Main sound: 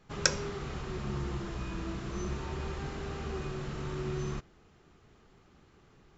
valve